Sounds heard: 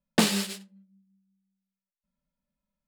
snare drum, drum, percussion, musical instrument, music